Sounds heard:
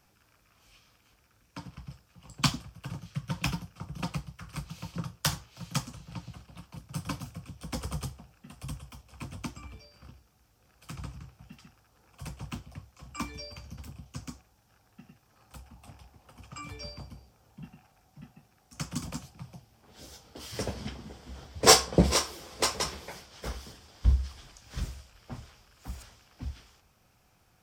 footsteps, keyboard typing, phone ringing